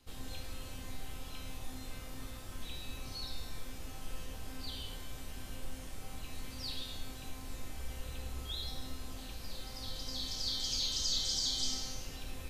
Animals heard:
American Robin, Blue-headed Vireo, Ovenbird